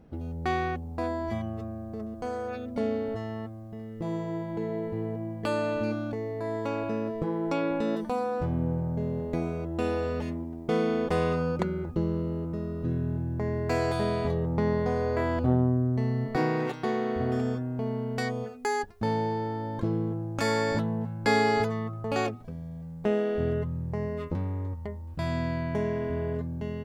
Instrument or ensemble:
acoustic guitar